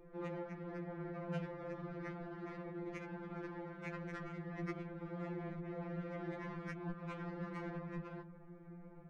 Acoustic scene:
residential area